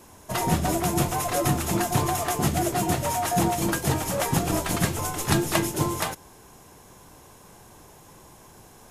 130519 Samba batucada Karneval der Kulturen Berlin
Rehearsal of a Samba School before starting the parade at the Berlin Carnival of Cultures May 2013(Karneval der Kulturen). Different drum sections of the whole bloco, cuicas, snare drums, bass drums, tamborims, shakers, cow bells. The puxador is singing a popular tune from Rio de Janeiro.Zoom H4n